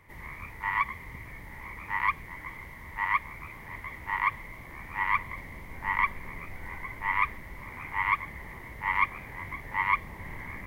Pacific tree frogs (Pseudacris regilla) croaking in a disused quarry. This clip has one frog close, others in middle distance. Quite a bit of wind noise from nearby trees.
spring, nature, frogs, pond, croak, swamp